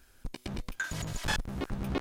JCA loop-04
short idm loop from my circuit-bent casio CT460
abstract, circuit-bent, electronic, experimental, glitch, idm, loop